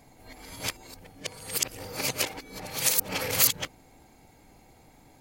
Made this by reversing and reverbing some clothes hangers that I recorded.